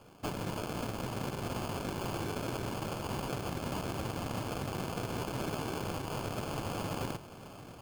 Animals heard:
Black-throated Blue Warbler, Ovenbird, Tufted Titmouse